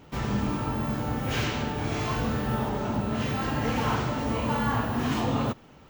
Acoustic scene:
crowded indoor